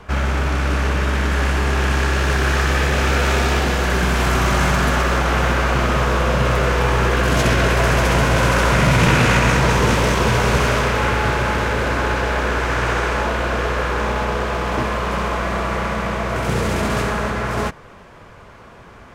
Tractor And Topper Compressed
A stereo field-recording of a Renault tractor on rough terrain with a flail topper operating behind it . Rode NT4 > FEL battery pre-amp > Zoom H2 line-in.
pastoral, xy, stereo, farm, flail, agricultural, rural, tractor, machinery, grassland, field-recording, topper, mower, diesel, field